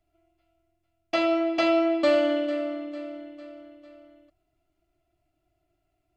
100 12 inch nails piano 01
organic, piano, sound, inch, free, melodic, loop, nails, 12